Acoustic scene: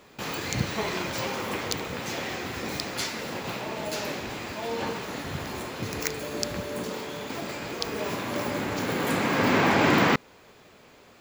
subway station